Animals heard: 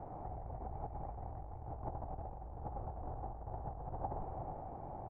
Northern Cardinal, unidentified bird